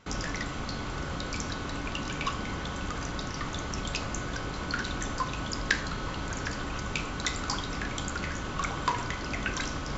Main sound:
pump